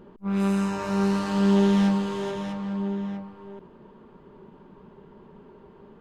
PsyG2lowspace
A sci-fi space style sound in a low tone.
deep, futuristic, horror, low, psy, sci-fi, scifi, space